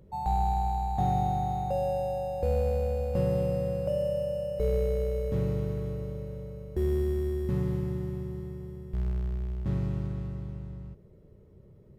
Satie - Gymnopédie n°1
Extrait de Gymnopédie n°1 d'Erik Satie en 8-bit